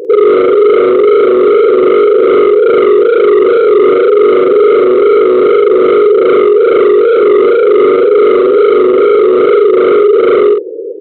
horror ambience high
Interesting sound that I made accidentally and reminded me to the noise that I've heard in the movie ''the ring''